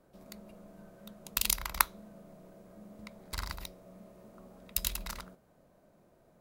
Me opening and closing a stanley knife, nice!